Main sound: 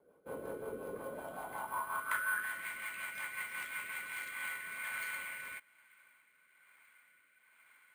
pump